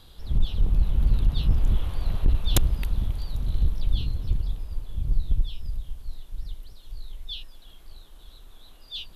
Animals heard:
Eurasian Skylark, Hawaii Amakihi